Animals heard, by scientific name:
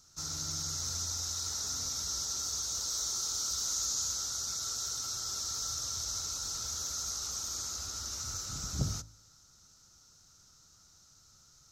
Magicicada septendecim